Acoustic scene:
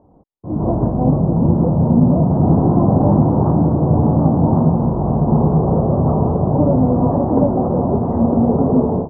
bus